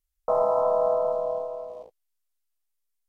A simple chord for menu sounds.
simple, chord